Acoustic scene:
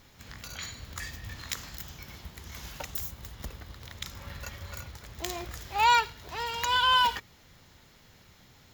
park